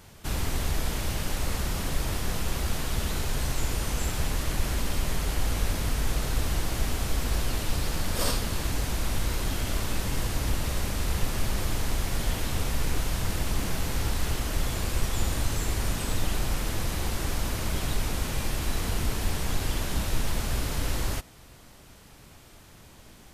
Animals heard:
Blackburnian Warbler